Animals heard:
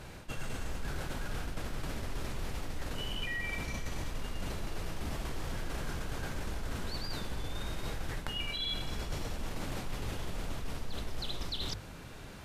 American Crow, Eastern Wood pewee, Ovenbird, Wood Thrush